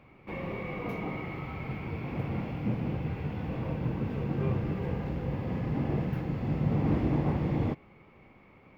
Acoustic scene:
subway